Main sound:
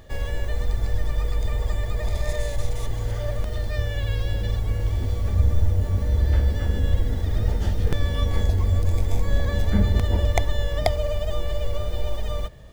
mosquito